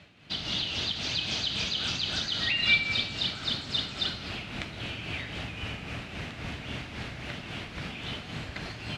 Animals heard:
American Crow, Black-throated Blue Warbler, Ovenbird, Red-eyed Vireo, Ruffed Grouse, Wood Thrush